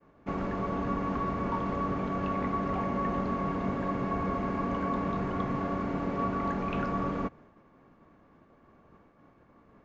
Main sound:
pump